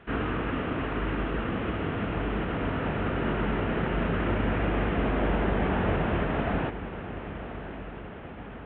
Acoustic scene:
street